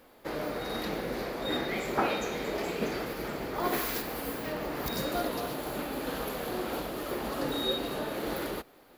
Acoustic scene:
subway station